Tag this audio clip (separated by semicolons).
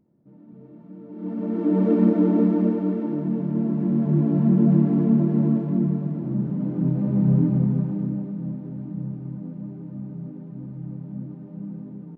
atmosphere; digital; warm; ambient; sound-design; loop; synthesizer; quiet